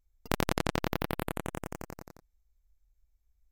A randomly generated 8-Bit sound.